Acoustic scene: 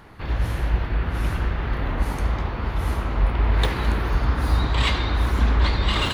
residential area